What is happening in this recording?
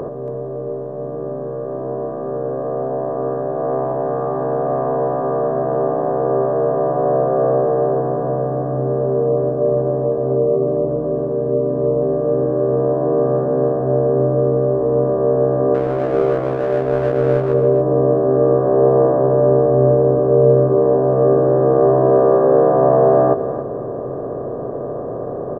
An ideal dark, spooky, athospheric backing track